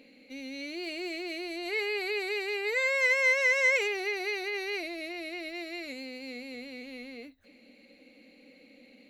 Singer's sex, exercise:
female, arpeggios